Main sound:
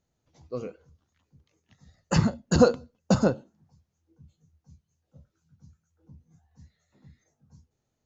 cough